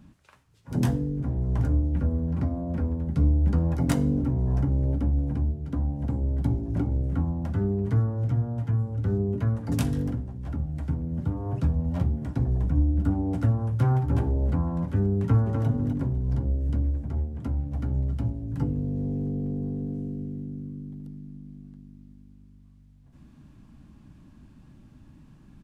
Double bass walking
trance, drumbass, effect, club, techno, electronic, bass, glitch-hop, rave, dub, house, sub, doublebass, loop, electro, dub-step, fx, dance